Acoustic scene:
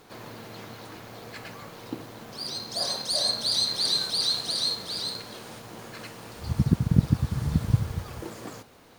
park